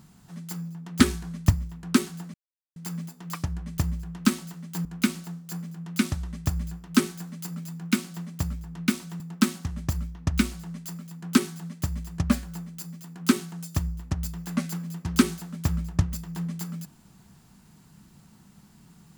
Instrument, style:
drum kit, rock